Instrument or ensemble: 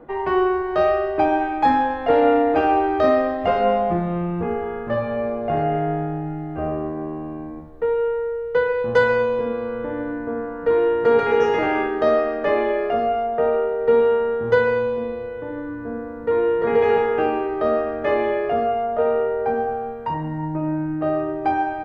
solo piano